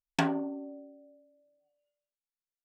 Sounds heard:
snare drum, drum, percussion, musical instrument, music